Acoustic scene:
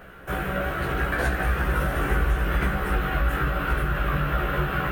elevator